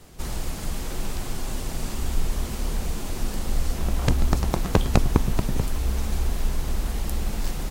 fire match
sound of a scratched on box match burning with fire
burning, fire, light, match, matches